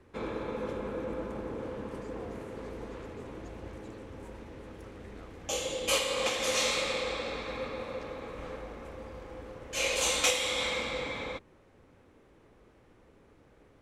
Pushing the microphone against a metal fence and then hitting it. The
resulting sound is mostly the vibrations of the about 30 meter long
fence. Quite spectacular.
metal-fence, field-recording, resonate